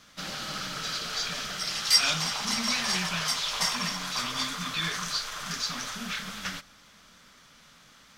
This recording is of myself making breakfast in my kitchen. You can hear a full range of activity from boiling a kettle to the 'pop' of a toaster and in the background BBC radio 4.
Recorded using a Sharp MD MT80HS and a home made stereo imaging mic.
Yum, yum. You can smell the toast!